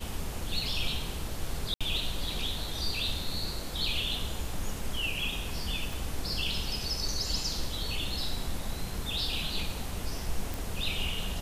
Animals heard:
Black-throated Blue Warbler, Chimney Swift, Eastern Wood pewee, Red-eyed Vireo